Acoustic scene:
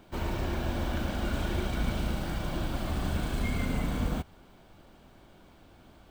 residential area